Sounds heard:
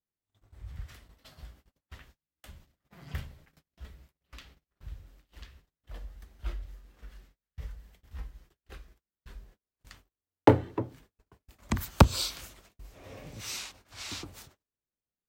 cutlery dishes, footsteps